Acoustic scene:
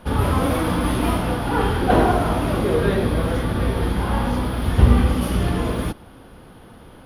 cafe